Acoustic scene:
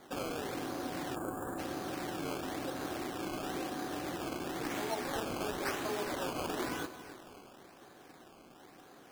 subway